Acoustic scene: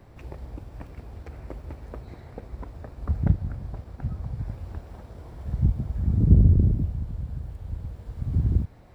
residential area